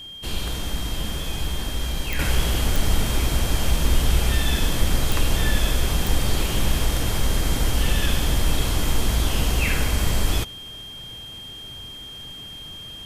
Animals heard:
Blue Jay, Red-eyed Vireo, Veery